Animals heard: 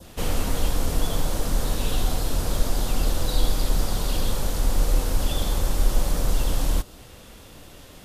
Ovenbird, Red-eyed Vireo